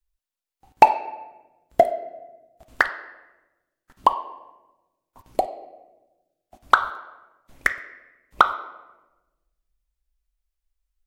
BUBBLES POPPING
Raw sound
I made some popping noises recorded them with Stereo Matched Oktava MC-012 Cardioid Capsule XY Array.
bubble, cartoon, environmental-sounds-research, field-recording, human-sound, sound-effect